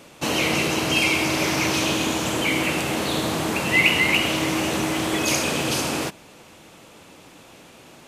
birds with wind through trees
heavy stream with birds
wind, breeze, birds, park, forest, nature, trees, field-recording